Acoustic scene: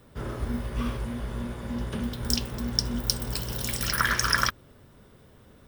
kitchen